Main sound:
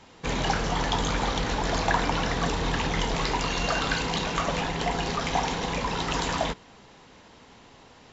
pump